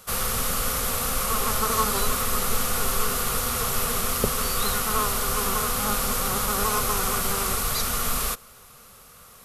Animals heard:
Hawaii Amakihi